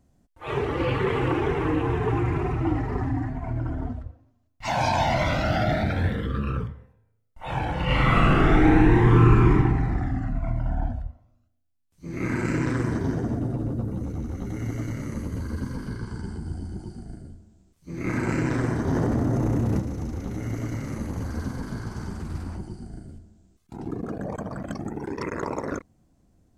Dragon: Several roars, growls and snarls
Several growls, snarls and roars I created for a dragon character.
beast, hiss, dinosaur, SFX, snarling, snarl, roaring, growl, attack, roar, Sound, dragon, monster, hissing, creature, effect